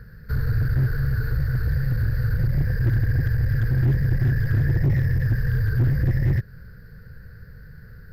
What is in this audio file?
heavy)windthroughcarwindow
Wind sound made by large amount of stretching a wave
mainly processed by the Gverb module in Audacity.
gusty, weather, whistling